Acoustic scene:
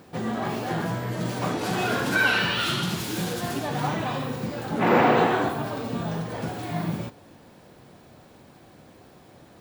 crowded indoor